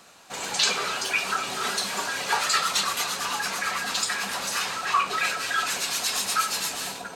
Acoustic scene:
restroom